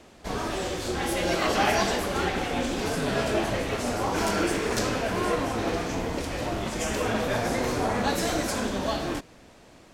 crowd int small echo hallway like school echo1
crowd, echo, hallway, int, like, school, small